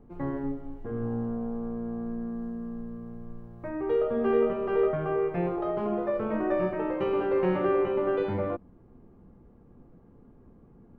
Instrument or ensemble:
solo piano